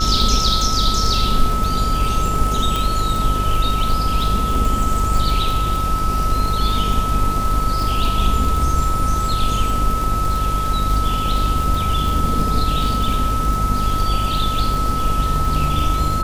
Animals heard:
Black-capped Chickadee, Black-throated Green Warbler, Blackburnian Warbler, Eastern Wood pewee, Ovenbird, Red-eyed Vireo